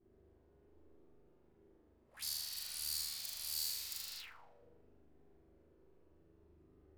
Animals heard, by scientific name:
Barbitistes ocskayi